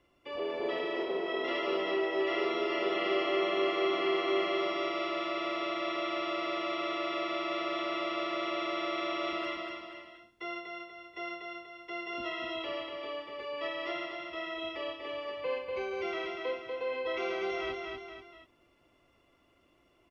Creepy walking music
I can assure you this is original because I don't know even know how to read or play music.
This is an original track that has been made for our upcoming film. I put my cheap keyboard on the organ setting and played with it until I heard something that almost sounded intentional. More importantly, if you do use it, I would love to see what you use it for it. Please drop a link :)
Cathedral, iphone, keyboard, Organ, Music